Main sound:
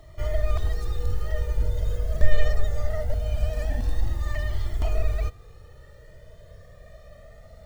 mosquito